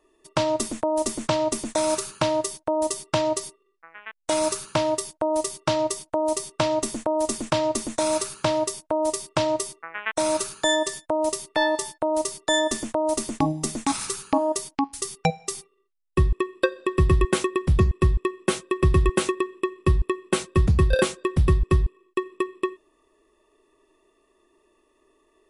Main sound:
drums